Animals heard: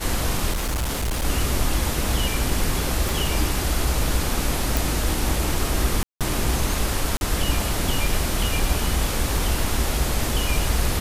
American Robin